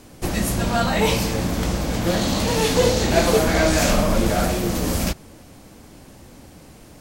crowd waitingarea bus station
bus station in Varadero, Cuba. spanish and other tourist walla
area, bus, crowd, cuba, station, waiting